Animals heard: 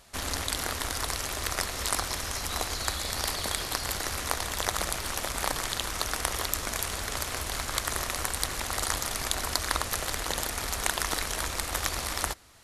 American Goldfinch, Common Yellowthroat